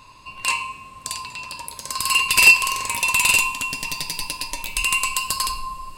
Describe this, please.
Metal drain sticks
Metal drain played with plastic stick
drain, plastick-stick, metal-drain